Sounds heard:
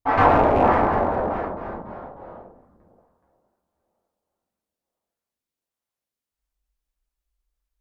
clapping, hands